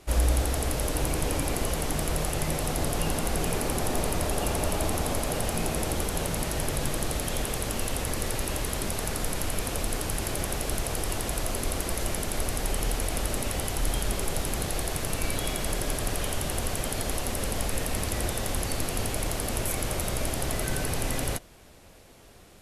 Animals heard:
Wood Thrush